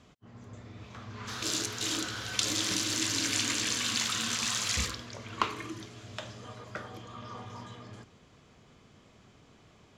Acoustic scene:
restroom